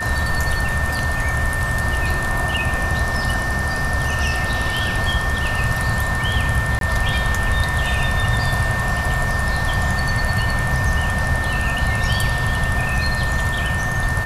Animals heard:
Gray Catbird, Song Sparrow